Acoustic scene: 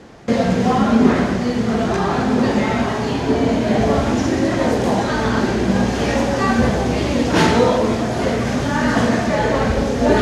crowded indoor